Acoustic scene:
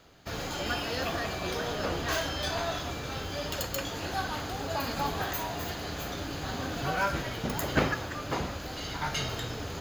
crowded indoor